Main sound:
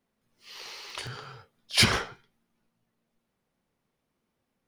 sneeze